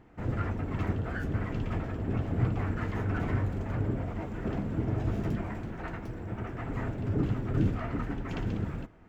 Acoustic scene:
bus